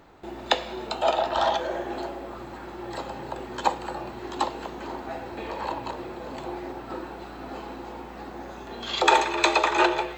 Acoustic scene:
cafe